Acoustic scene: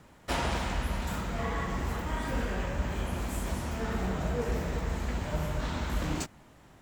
subway station